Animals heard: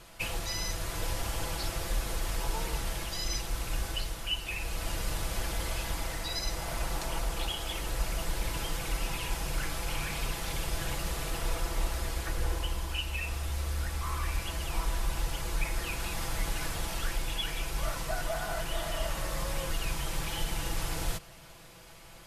Common Bulbul, Gray-backed Camaroptera